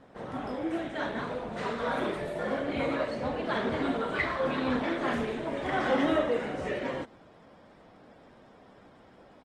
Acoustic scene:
restaurant